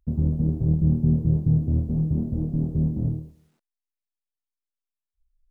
Pulsing Drone Ambience 2
ambient, atmosphere, pulse, pulsing, spooky, thrill